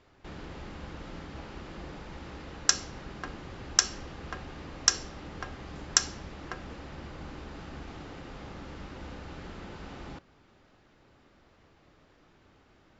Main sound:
valve